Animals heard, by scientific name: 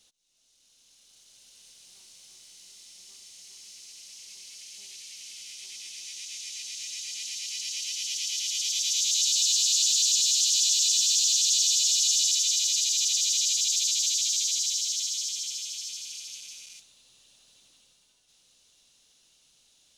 Neotibicen tibicen